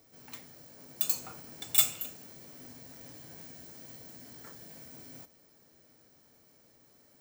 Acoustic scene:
kitchen